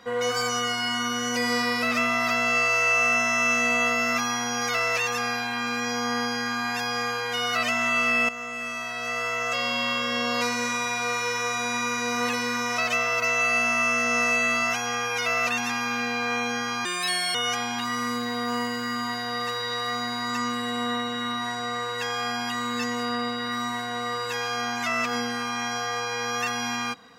BAG PIPES AMAZING GRACE 2
Mono recording, bagpipes. Recorded with a Shure SM81, Tascam 70d and sweetened in Adobe Audition. Piper turned and walked away at the end of this recording, to match police & fire funerals.
amazing, bagpipes, funeral, grace